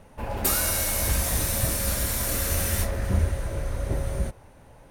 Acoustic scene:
bus